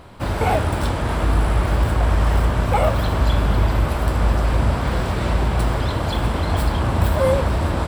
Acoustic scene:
park